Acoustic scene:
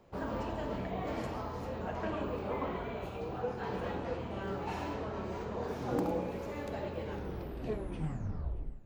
cafe